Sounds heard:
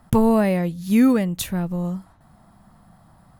female speech and woman speaking, speech, human voice